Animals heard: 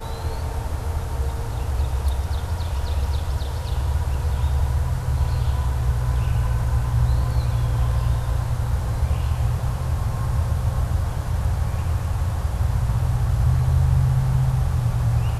Eastern Wood-Pewee, Ovenbird